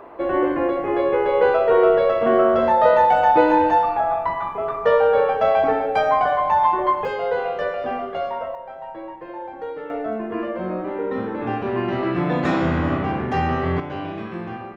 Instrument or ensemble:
solo piano